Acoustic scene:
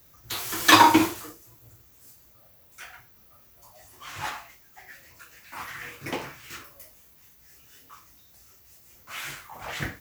restroom